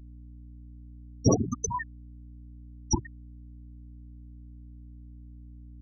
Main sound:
cough